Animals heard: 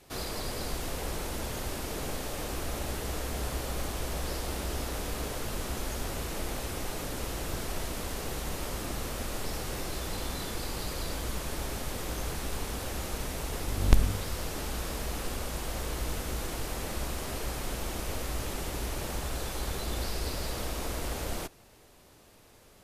Yellow-rumped Warbler